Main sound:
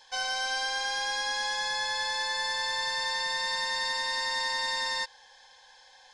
siren